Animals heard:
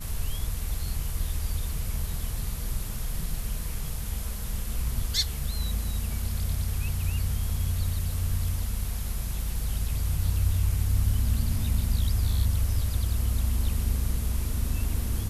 Eurasian Skylark, Hawaii Amakihi